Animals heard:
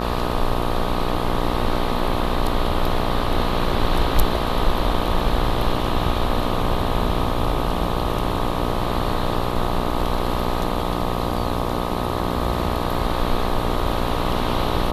Hawaii Amakihi